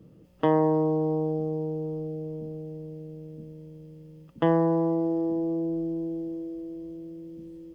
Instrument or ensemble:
electric guitar